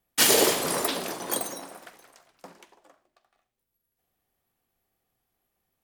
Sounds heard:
shatter, glass